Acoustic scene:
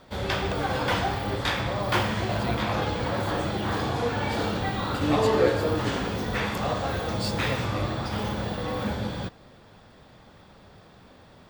cafe